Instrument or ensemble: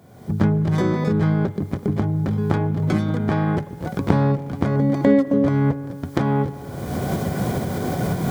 acoustic guitar